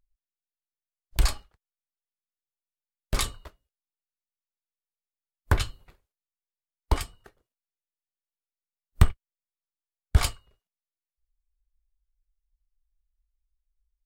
07 Football - Goalpost
Kicking the football into the goalpost.
CZ, Czech, Goalpost, Pansk, Kick, Sport, Panska, Football